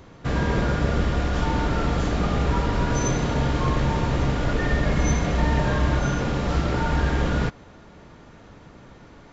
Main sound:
fan